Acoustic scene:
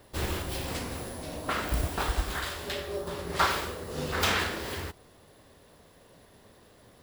elevator